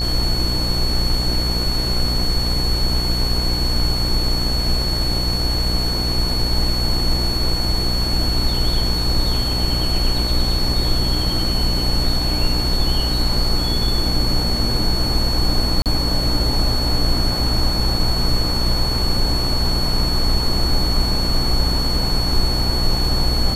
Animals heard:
Blue Jay, Purple Finch